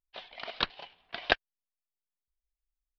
An umbrella opening and closing sound slowed down.